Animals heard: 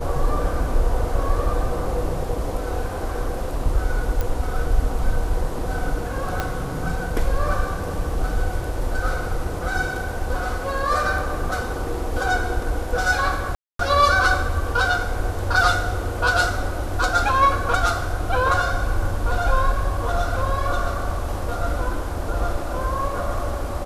Canada Goose